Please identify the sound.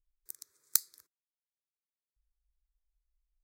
Watch Clasp Snap Closed
The sound of my Binger watch clasp being closed around my wrist.
Recorded with a Blue Yeti Pro microphone.
Watch, Watch-close, Watch-snap, Watch-snap-closed, Watch-sounds, Wristwatch